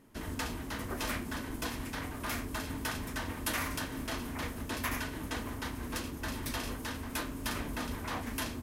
My dryer making rhythm :p
Dryer, Rhythm